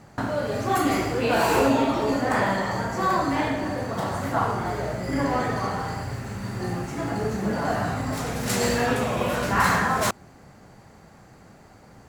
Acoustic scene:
cafe